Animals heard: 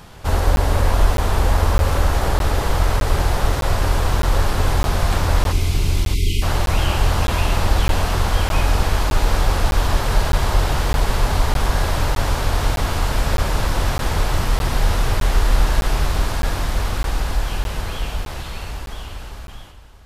Eastern Wood pewee, Scarlet Tanager